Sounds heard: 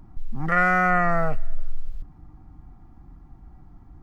livestock and farm animals and working animals, animal